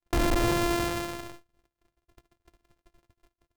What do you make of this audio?
description for this one is going to be small, this was an inspired replication of an old sound effect using metal tones and aggressive distortion use and editing.
metallic, explosion, loud, fire